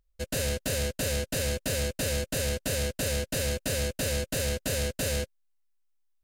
xKicks - Bypass thy Heart
Im sorry I haven’t been uploading lately… I really can’t give a reason as to why i haven’t been uploading any of the teaser kicks lately, nor have i given any download links for the actual xKicks volumes 1 or 2…
Ive actually finished xKicks volumes 1 - 6, each containing at least 250 unique Distorted, Hardstyle, Gabber, Obscure, Noisy, Nasty kicks, and I’m about to finish xKicks 7 real soon here.
Here are various teasers from xKicks 1 - 6
Do you enjoy hearing incredible hard dance kicks? Introducing the latest instalment of the xKicks Series! xKicks Edition 2 brings you 250 new, unique hard dance kicks that will keep you wanting more. Tweak them out with EQs, add effects to them, trim them to your liking, share your tweaked xKicks sounds.
xKicks is back with an all-new package featuring 250 Brand new, Unique Hard Dance kicks. xKicks Edition 3 features kicks suitable for Gabber, Hardstyle, Jumpstyle and any other harsh, raw sound.
Add EQ, Trim them, Add Effects, Change their Pitch.